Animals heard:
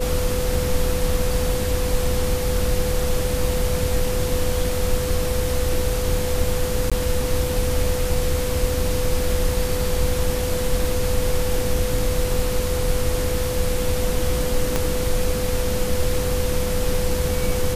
Hermit Thrush